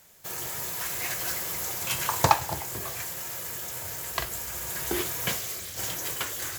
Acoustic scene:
kitchen